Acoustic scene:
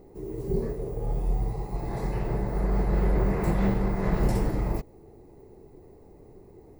elevator